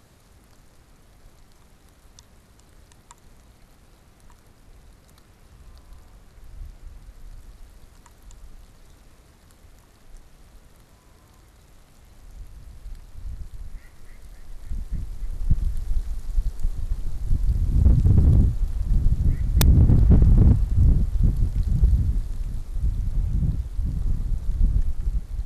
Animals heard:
Canada Goose, Mallard